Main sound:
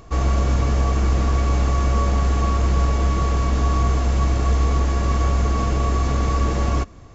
fan